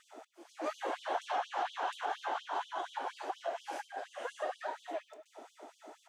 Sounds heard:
crowd, laughter, human group actions, human voice